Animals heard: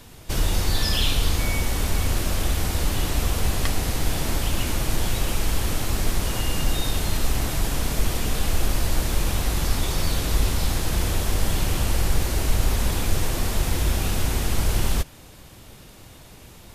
Hermit Thrush, Red-eyed Vireo